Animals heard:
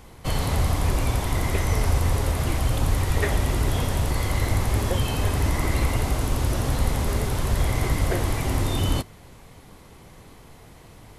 Wood Thrush